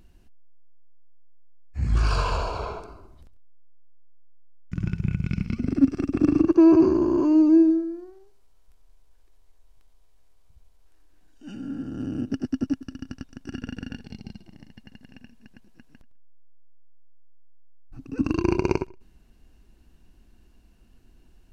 Free Zombie Moan Sounds
groan, horror, moaning, Zombie